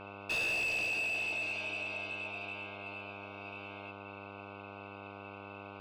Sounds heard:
crash cymbal, cymbal, percussion, musical instrument, music